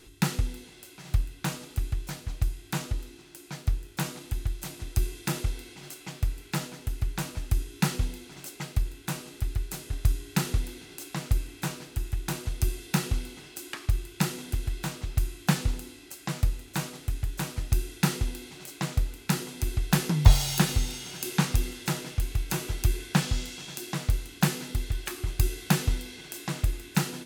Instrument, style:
drum kit, afrobeat